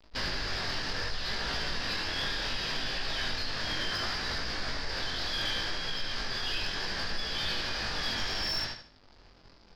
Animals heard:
Black-throated Green Warbler, Blue Jay, Red-eyed Vireo